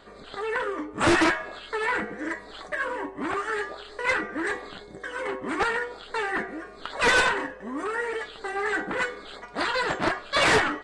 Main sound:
speech